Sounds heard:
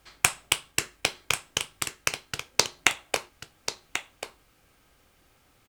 clapping, hands